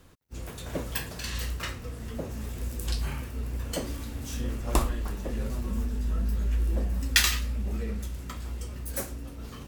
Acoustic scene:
restaurant